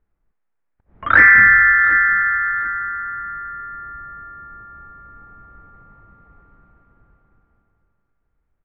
Xylophon - Glissando hoch
Upwards glissando played on a small xylophone